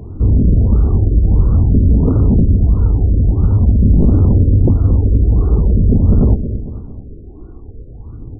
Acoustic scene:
car